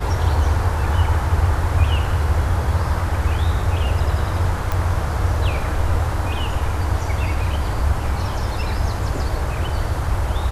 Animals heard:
Eastern Towhee, Gray Catbird, Yellow Warbler